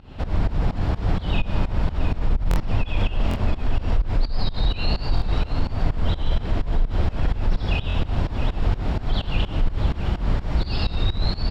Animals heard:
Eastern Wood pewee, Red-eyed Vireo